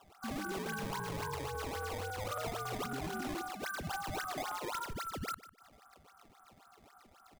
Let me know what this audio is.
Made from a molecular model of Alprazolam with image synth.